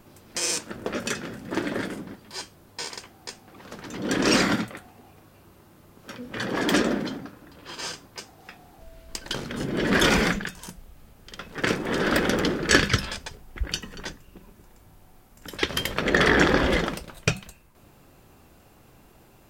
Office chair rolling on ground: This sound is of a wheeled office chair rolling fast and slowly on a hard floor. This sound consists of several one shot variations in one take. This sound was recorded with a ZOOM H6 recorder and a RODE NTG-2 Shotgun mic. No post-processing was added to the sound. The sound was recorded by someone sitting on a wheeled office chair and rolling it around on the floor in a small room as they are being recorded with a shotgun mic.